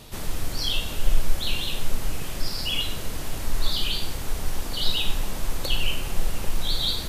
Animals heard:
Red-eyed Vireo